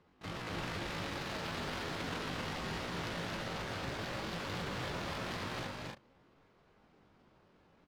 field in september
This recording was cut short of someone phoning me on my mobile.
I had placed the Olympus LS-10 recorder underneath a popular tree near a field and a river.
summer, field-recording, wind